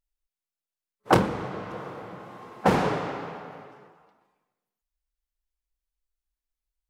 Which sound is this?
MITSUBISHI IMIEV electric car DOOR close
electric car DOOR close
electric, DOOR, car, close